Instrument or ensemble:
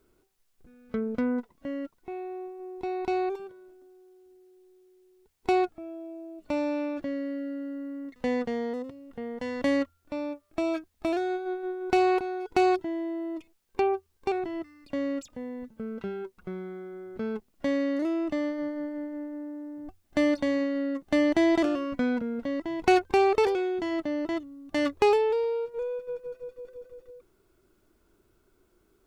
acoustic guitar